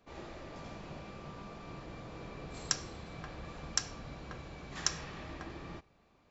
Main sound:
valve